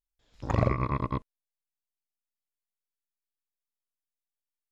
A comical sound combining a "snarf" with some sort of low-pitched bleating sound. The end effect is quite... comical.
beast, biting, comedy, creature, snarf, snorting, vocal